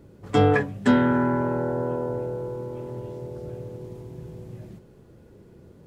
YVONNE Guitar powerchords
The sound of power chords on a guitar.
chords, Guitar, power, Strings